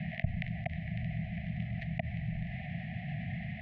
Short clicks, pops, and surface hiss all recorded from the same LP record.
noise, glitch, record, analog